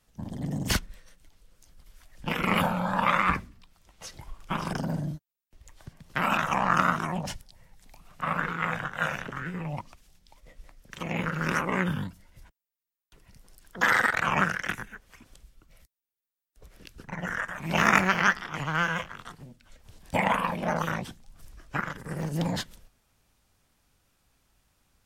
Solo Zombie 8
Single groaning zombie. Syncs at 08.24.14
undead, dead-season, voice, groan, monster, zombie, solo, horror